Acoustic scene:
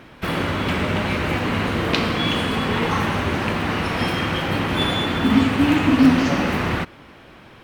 subway station